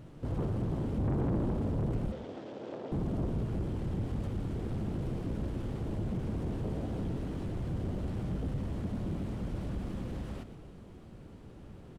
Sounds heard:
thunder, rain, water, thunderstorm